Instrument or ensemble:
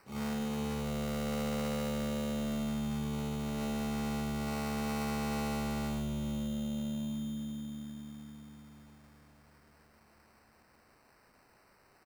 contrabass